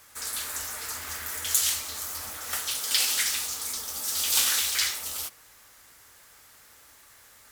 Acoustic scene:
restroom